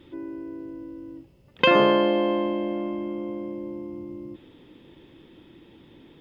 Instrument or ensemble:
electric guitar